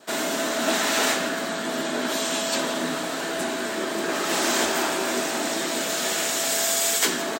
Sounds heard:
vacuum cleaner